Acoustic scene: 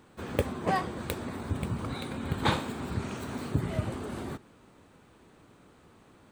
park